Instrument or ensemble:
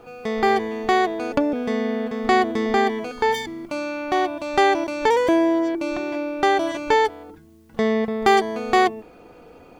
acoustic guitar